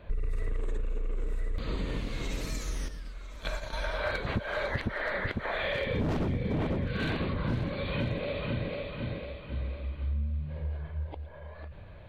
Scary Demon Haunting Sound - Adam Webb - Remix 4
As an edit, full credit should go to SoundBible and Adam Webb.
creepy, demon, evil, Halloween, haunted, haunting, possessed, scare, scary